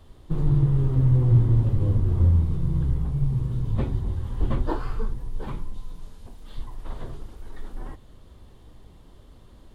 Another recording of EVA, a russian type of subway train on Budapest Metro Line 2. Recorded by my MP3 player.
subway, train, underground, railway, transport, rail